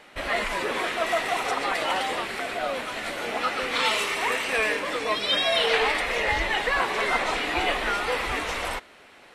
12.00 in Poznan040910
04.09.2010: 12.00, Market Square in the center of Poznan/Poland. in front of the Town Hall. the Town hall clock strikes the noon. That clock is a tourist attraction in Poznan. every noon from the town hall tower two goats come out (every strike of clock is one goat's butt).
poland, poznan, crowd, goats, town-hall, bugle-call, people, clock